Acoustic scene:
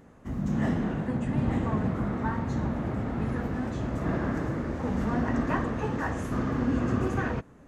subway station